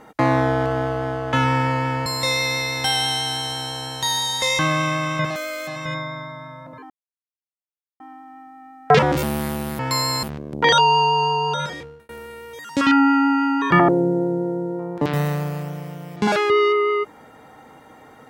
Yamaha PSS-370 - Sounds Row 4 - 01
Recordings of a Yamaha PSS-370 keyboard with built-in FM-synthesizer
Keyboard, PSS-370, Yamaha